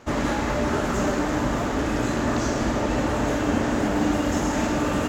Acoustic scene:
subway station